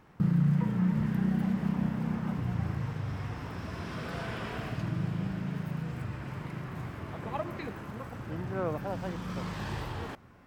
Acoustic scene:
street